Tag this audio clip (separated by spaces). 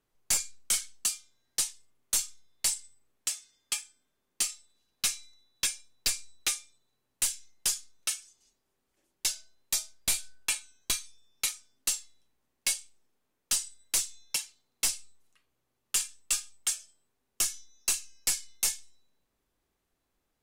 Battle Fantasy Fight Medieval Sci-Fi Sword